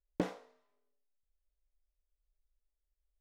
CHEAP NASTY SNARE 02
These are samples of the horrible cheap 1950s 14x4" snare drum that I bought off a garage sale for $5 bucks. I was phase-checking some Lawson L251 mics with M7 capsules when I captured these samples. The preamp was NPNG and all sources were recorded flat into Pro Tools via Frontier Design Group converters. Samples were processed in Cool Edit Pro.
drum, ring, sd, snare